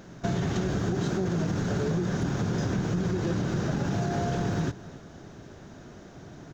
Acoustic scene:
subway